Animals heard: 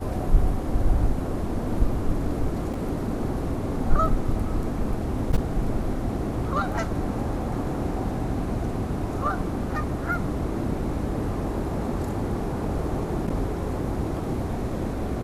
Canada Goose